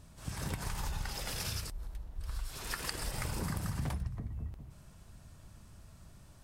This is a sliding door opening and closing.